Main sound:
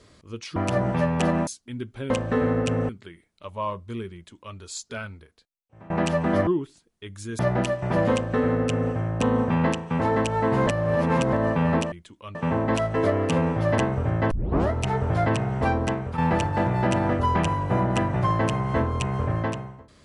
speech